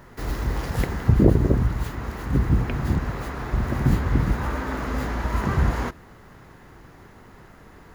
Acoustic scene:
street